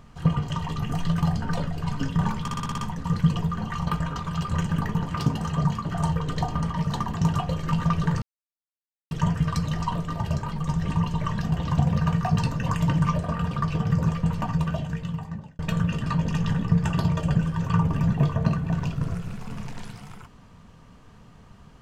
Water draining out of a bathroom tub.
bathroom, drain, bath, water, tub